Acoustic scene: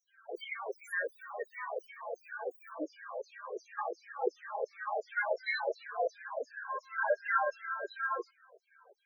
subway